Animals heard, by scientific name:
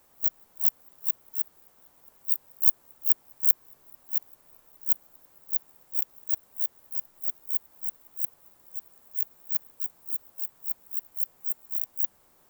Metrioptera saussuriana